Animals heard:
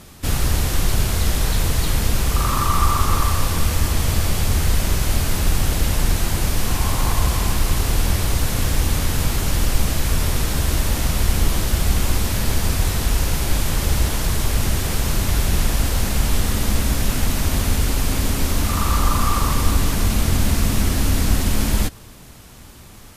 Hairy Woodpecker, Ovenbird